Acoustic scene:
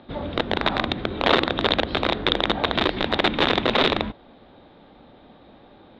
bus